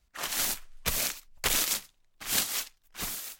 A crumpled up piece of paper being flattened back out again.